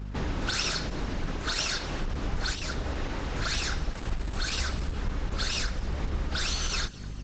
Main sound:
slide rail